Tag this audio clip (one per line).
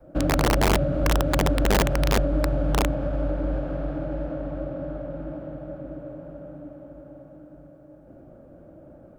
reverb
ambient
dark
experimental
atmosphere